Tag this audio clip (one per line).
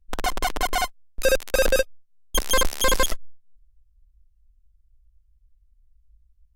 click
noise
modulate
beep
glitch